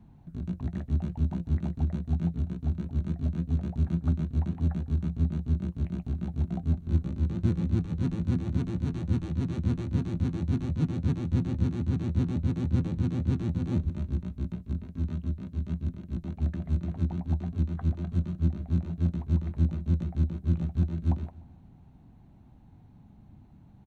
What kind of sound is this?
Alien message capture
Message from space captured. Language not understood. Someone sending disturbing noise.
fantasy, mystery, space